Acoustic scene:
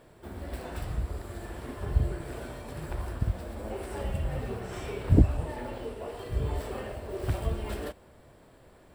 crowded indoor